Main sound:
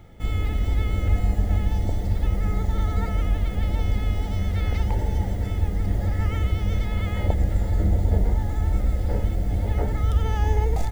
mosquito